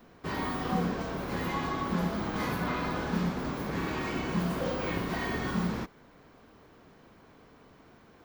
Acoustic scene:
cafe